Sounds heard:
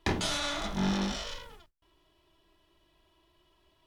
cupboard open or close, door, domestic sounds and home sounds